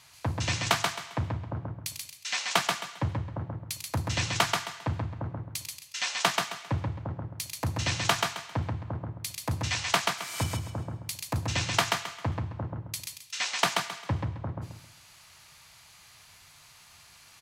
130 bpm post beat
a simple beat made in ableton
some reverb, pitch etc.
enjoy it!
post, burial, ambient, fx, dark